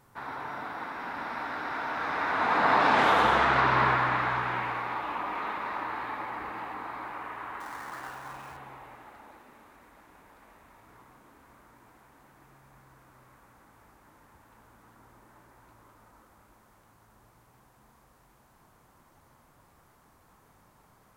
Cars passing on a quiet road. No post processing.